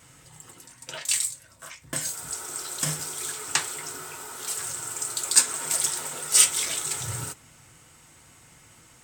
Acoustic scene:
restroom